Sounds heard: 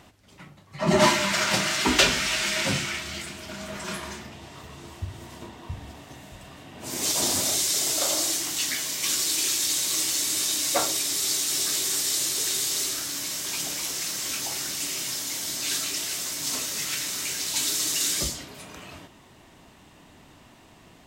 footsteps, running water, toilet flushing